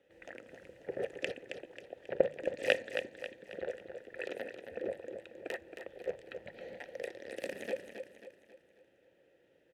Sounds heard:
liquid